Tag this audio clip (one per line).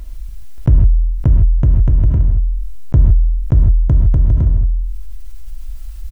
shot
one
sample
Drum